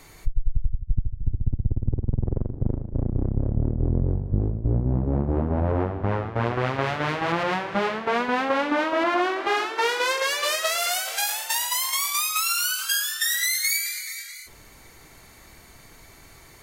Pitch Rising D.
A rising pitch modulation starting in D and ending in a higher octave D.